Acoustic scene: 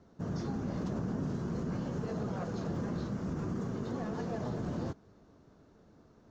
subway